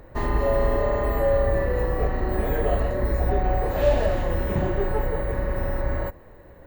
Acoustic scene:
bus